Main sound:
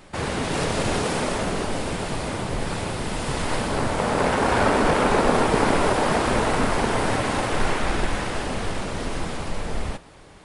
waves